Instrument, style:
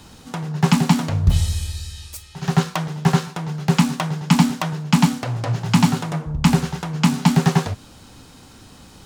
drum kit, soul